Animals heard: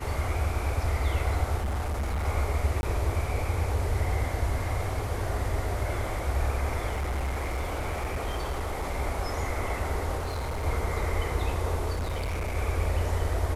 Gray Catbird, unidentified bird